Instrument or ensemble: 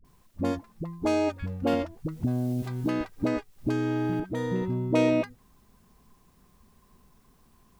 acoustic guitar